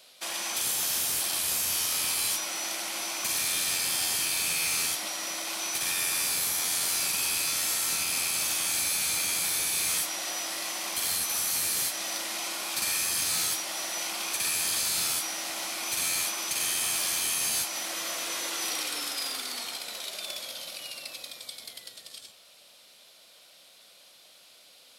lixadeira elétrica
lixadeira, mquina, motor